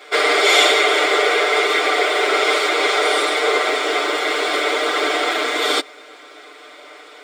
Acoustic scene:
subway